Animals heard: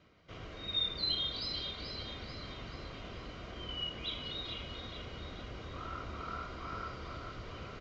American Robin, Common Raven, Hermit Thrush